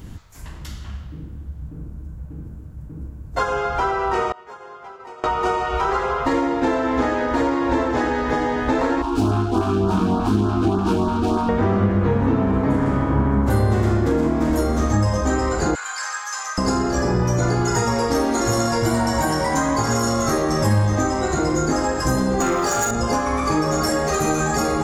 Orchestrion - I Can't Give You Anything
Orchestrion from "Imhof and Mukle 1895, Vöhrenbach, Black-Forest, Germany plays "I Can't Give You Anything But Love" by Jimmy McHugh.
Recorded in the "Deutsches Musikautomatenmuseum Bruchsal"
Recording: Tascam HD-P2 and BEYERDYNAMIC MCE82;